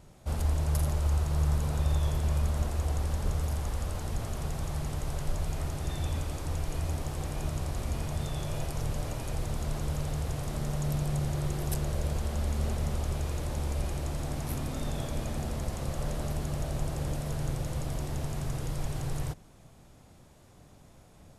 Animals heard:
Blue Jay